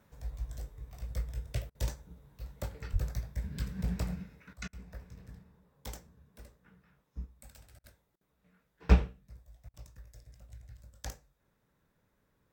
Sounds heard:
keyboard typing, wardrobe drawer open close